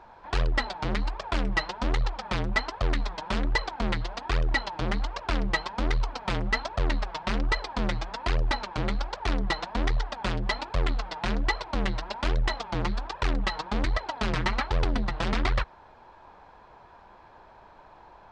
Nero Loop 5 - 120bpm
120bpm, Distorted, Loop, Nero, Percussion